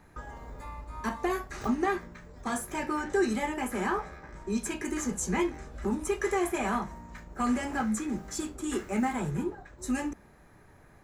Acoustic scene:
bus